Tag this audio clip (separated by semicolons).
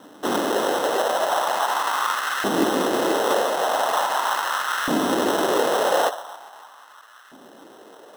beach; field-recording; sea; waves